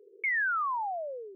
Retro, Drop 02
Retro, supply drop and/or bomb drop! (An object falling in general!).
This sound can for example be used in games - you name it!
If you enjoyed the sound, please STAR, COMMENT, SPREAD THE WORD!🗣 It really helps!
/MATRIXXX
ammo, attack, bomb, box, cartoon, classic, crate, drop, fall, falling, game, retro, supply